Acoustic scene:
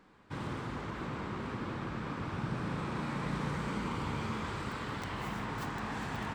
street